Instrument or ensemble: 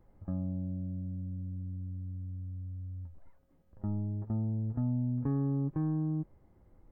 electric guitar